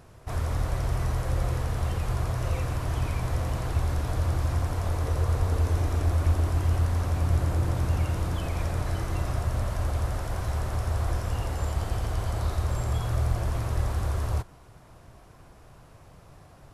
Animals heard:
American Robin, Song Sparrow